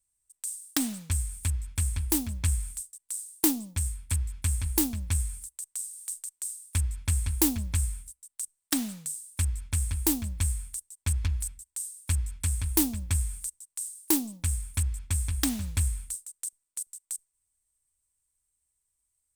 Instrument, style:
drum kit, hiphop